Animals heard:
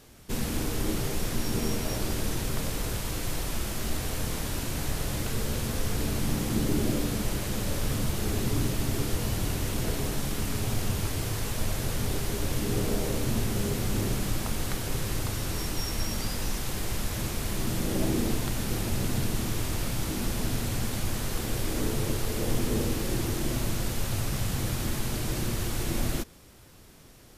Black-throated Green Warbler